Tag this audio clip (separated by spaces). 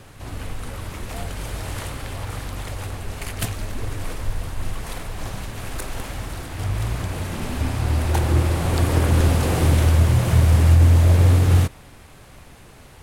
ambient city field-recording